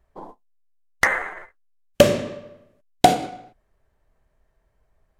corkscrew mix
uncorking several bottles of wine
bottle, opening